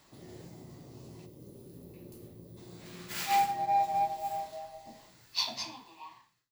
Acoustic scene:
elevator